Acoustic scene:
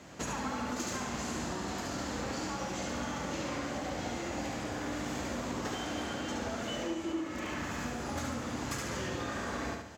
subway station